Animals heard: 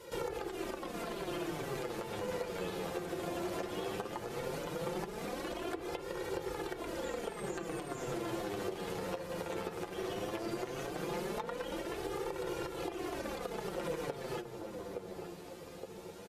Black-throated Green Warbler, Blackburnian Warbler, Red-eyed Vireo